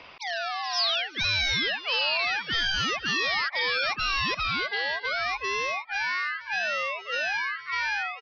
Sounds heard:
animal